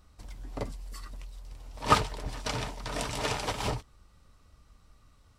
Falling logs in a woodshed
Recorded with digital recorder and processed with Audacity
collapsing, fall, wood, rumble, quake, shudder, blocks, shake, pile, logs, crashing, collapse, falling, rattle, rattling, crash, rumbling